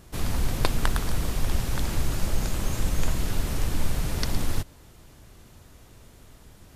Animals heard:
Black-and-white Warbler